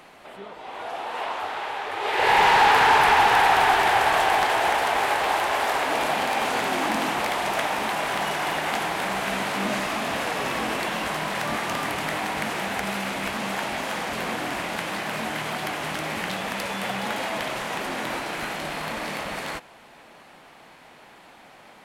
Football Crowd - Goal- Cheer - Southampton Vs Hull at Saint Mary's Stadium
Recorded at Southampton FC Saint Mary's stadium. Southampton VS Hull. Mixture of oohs and cheers.
Boo, Cheer, Football, Football-Crowd, Large-Crowd, Southampton-FC, Stadium